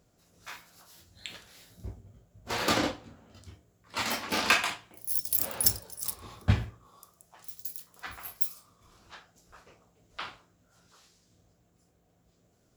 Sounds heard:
footsteps, keychain, wardrobe drawer open close